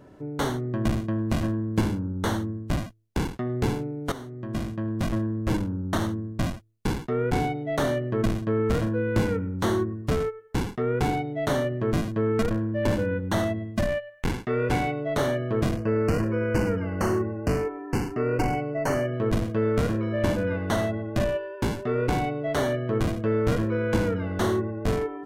Nixuss Game - wait at the baja lake with the otter
(Wait at the lake with the otter) Yet another 'Chibi' song from Beepbox. I went for a mystical pond kind of sound that's kinda stupid and upbeat but eh... The presets were already there so I did what I could with them. I'm sure you'll find a use for it :)
loop, sparkly, beepbox, 8bit, music